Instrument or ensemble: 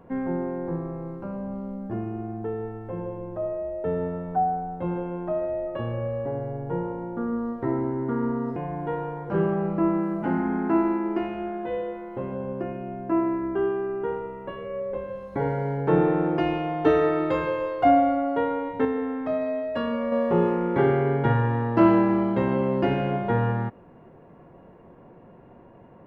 solo piano